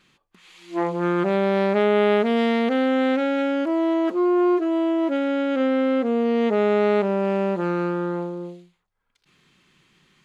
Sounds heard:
wind instrument and woodwind instrument, musical instrument, music